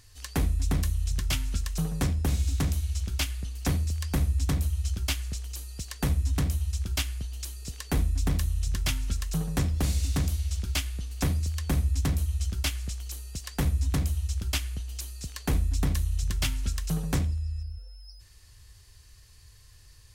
Dirty Dubstep Drumloop (127BPM)
Dirty Dubstep Drumloop by Lord Lokus
127BPM, Dirty, Drumloop, Drums, Dubstep, Electro